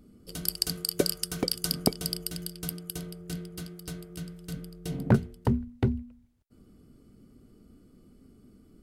Soundscape ESDP group
This composition is made with sounds recorded by other participating schools.